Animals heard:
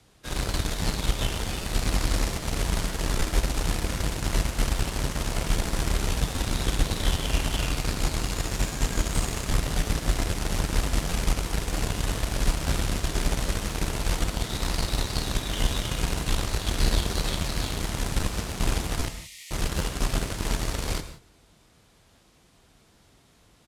Black-and-white Warbler, Black-throated Blue Warbler, Ovenbird, Veery